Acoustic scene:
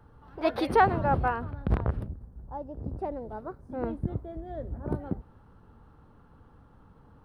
park